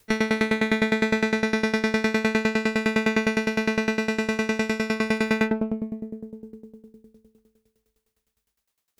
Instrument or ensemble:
cello